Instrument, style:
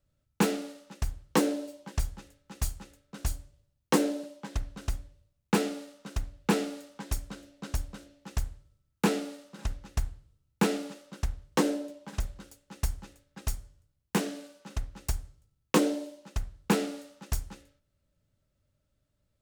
drum kit, hiphop